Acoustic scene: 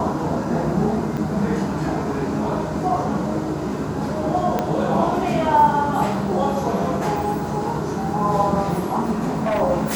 restaurant